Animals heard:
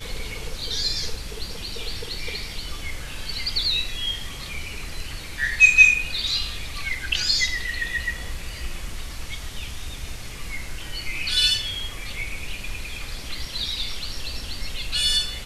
Apapane, Hawaii Akepa, Hawaii Amakihi, Iiwi